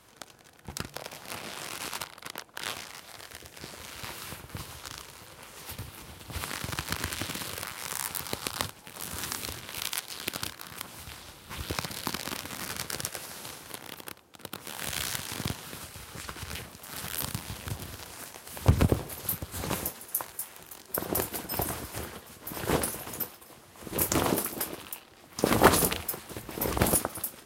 Scrunching the collar of my sweet leatha bomber jacket for some stretching/straining sounds. Also flapped it around a bit, apologies for the peaks in that part.
Recorded on Sony PCM-D50
clothes, scrunch, medieval, rustle, clothing, stretch, leather, squeak, jacket, flap